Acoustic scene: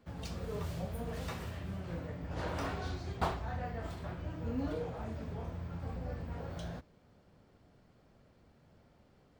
restaurant